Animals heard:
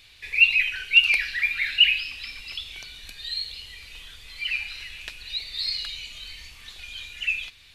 Hawaii Akepa, Hawaii Amakihi, Red-billed Leiothrix